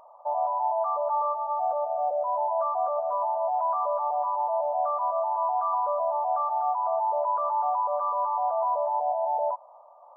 I created this sound on Online Sequencer and then I used Audacity to add some effects to it.